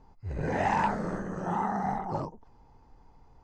a animal noise I recorded using my mouth